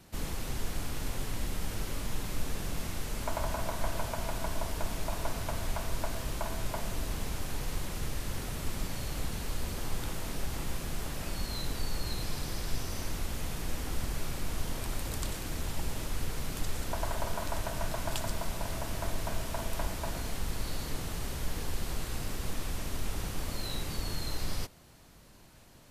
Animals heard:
Black-throated Blue Warbler, Yellow-bellied Sapsucker